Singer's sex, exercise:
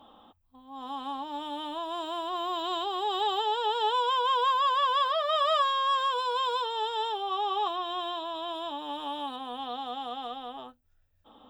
female, scales